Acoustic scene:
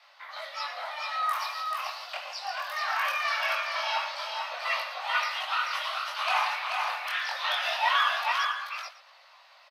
park